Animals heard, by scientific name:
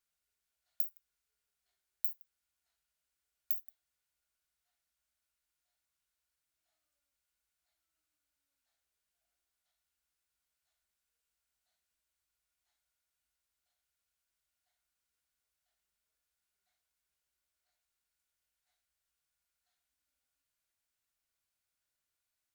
Isophya lemnotica